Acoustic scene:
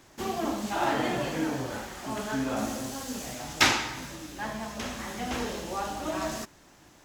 crowded indoor